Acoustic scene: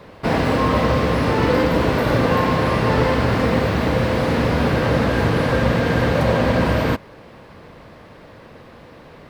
subway station